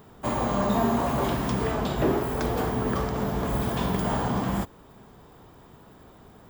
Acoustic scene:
cafe